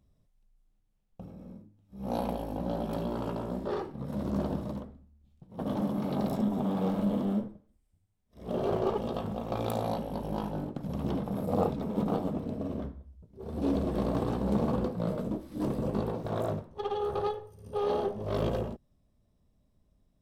table scrape
scraping and banging tables.... the thing we do.... Recorded indoor with a zoom H4 and a sennheizer long gun microphone.
scrape, table